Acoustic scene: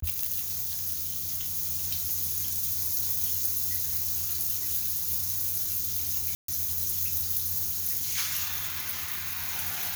restroom